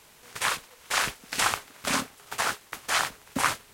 Footsteps Dirt Road 1
Footsteps in dirt.